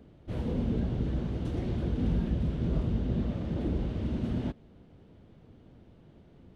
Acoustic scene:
subway